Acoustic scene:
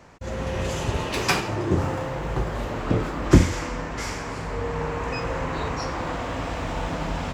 elevator